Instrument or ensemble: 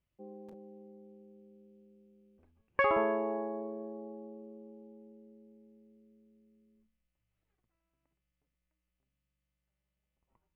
electric guitar